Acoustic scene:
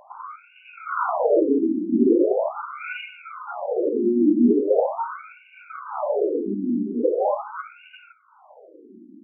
restaurant